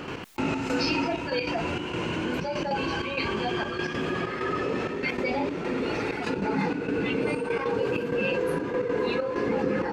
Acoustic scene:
subway